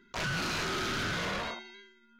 HUGE AND LOUD Explosion
A SUPER loud explosion. Watch out for your ear drums!
lazer, explode, boom, missile, bang, explosion, bomb, laser, loud, gun